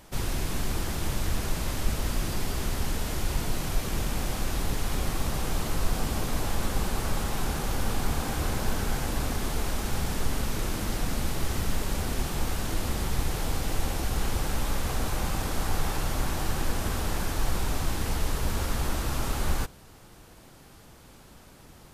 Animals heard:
Yellow-rumped Warbler